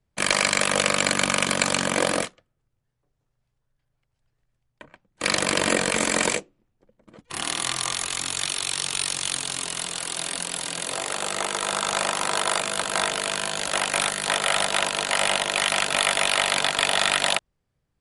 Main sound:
power drill